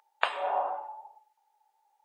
tin plate trembling
plate, tin